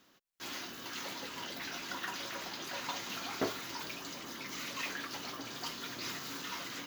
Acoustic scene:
kitchen